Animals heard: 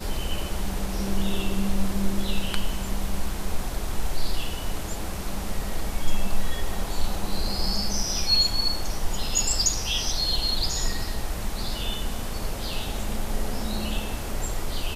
Black-capped Chickadee, Black-throated Green Warbler, Blue Jay, Hermit Thrush, Red-eyed Vireo, Yellow-rumped Warbler